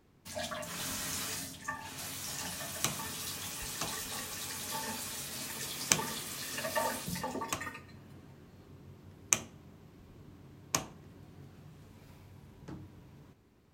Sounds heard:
light switch, running water